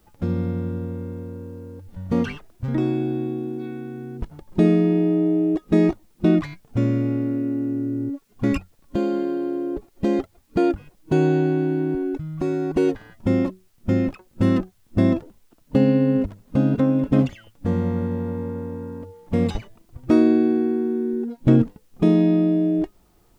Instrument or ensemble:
acoustic guitar